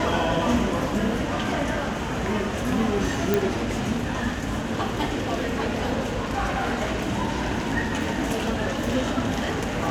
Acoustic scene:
crowded indoor